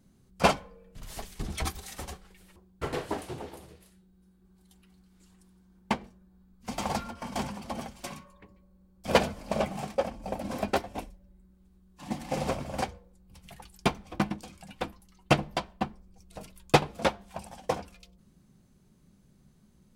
soda cans in fridge
My handling soda cans in a fridge - picking up and setting down, pushing aside, bumping each other.
soda, can, cans